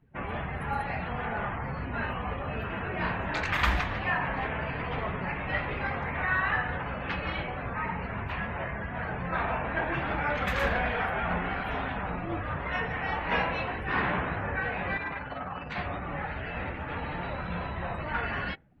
Coffee Shop Chatter
Busy college campus coffee shop, includes drinks being called out, nondescript conversations, construction noises.
Recorded on a Samsung Galaxy S8.
chatting, noise, field-recording, voices, crowd, people, shop, chat, cafe, talking, chatter, coffee, restaurant, ambiance, construction, conversation